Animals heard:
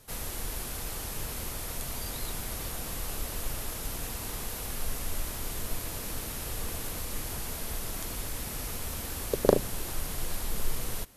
Hawaii Amakihi